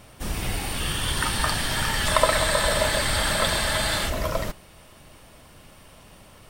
This sound is recorded by Philips GoGear Raga player.
There is recorded filling washbasin.
House, Splash, Washbashin, Water